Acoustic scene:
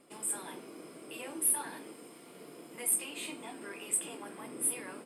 subway